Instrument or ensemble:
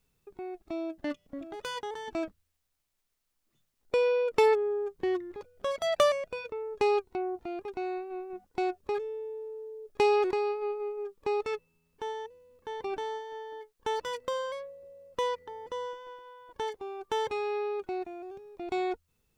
acoustic guitar